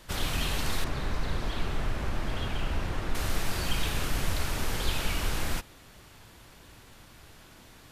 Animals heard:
Ovenbird, Red-eyed Vireo